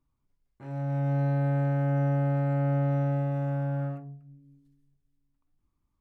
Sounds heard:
bowed string instrument, musical instrument, music